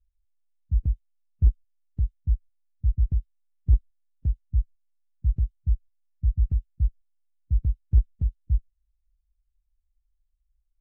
On Rd Bruce 5
Taken from a our On road Bruce project, made to go along with a slap base line. Mixed nicely
hip-hop, on-rd, On-Road